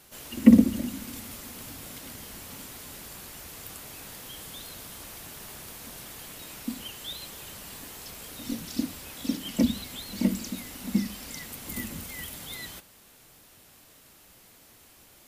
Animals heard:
African Gray Hornbill, Red-backed Scrub-Robin